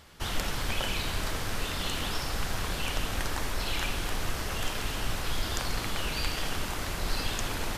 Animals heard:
Eastern Wood pewee, Red-eyed Vireo